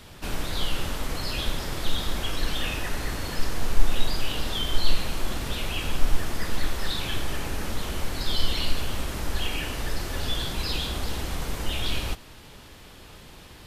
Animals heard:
American Robin, Black-throated Green Warbler, Blue-headed Vireo, Red-eyed Vireo